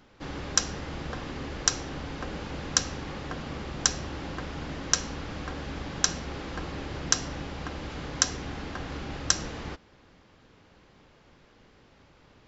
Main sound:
valve